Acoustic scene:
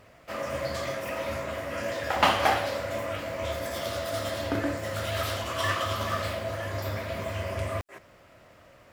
restroom